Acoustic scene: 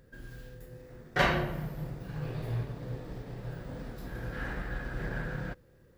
elevator